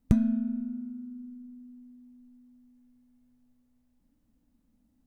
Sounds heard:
dishes and pots and pans, domestic sounds and home sounds